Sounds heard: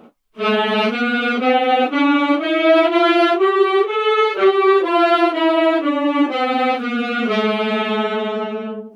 wind instrument and woodwind instrument, musical instrument, music